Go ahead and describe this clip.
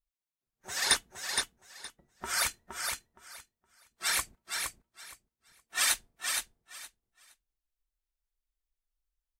Weapon SwordDraw
A sword draw sound I made by scraping a machete on a sledge hammer. Recorded with my Walkman Mp3 Player/Recorder. Simulated stereo, digitally enhanced.